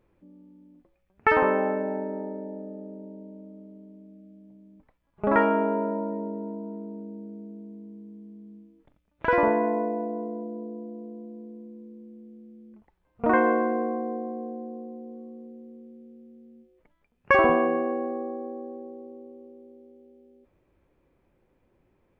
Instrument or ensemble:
electric guitar